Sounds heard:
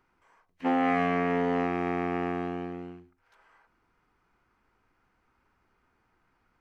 wind instrument and woodwind instrument, musical instrument, music